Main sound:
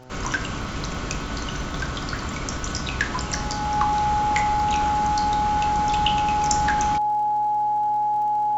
pump